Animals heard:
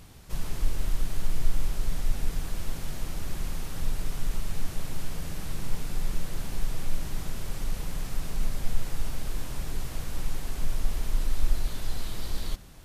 Ovenbird